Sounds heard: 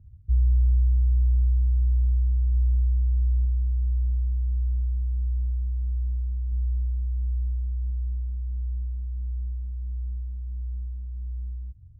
piano, keyboard (musical), musical instrument, music